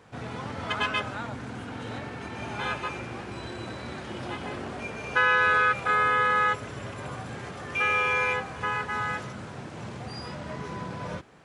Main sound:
horn honk